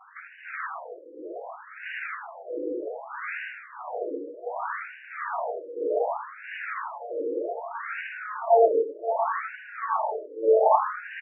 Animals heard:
Common Yellowthroat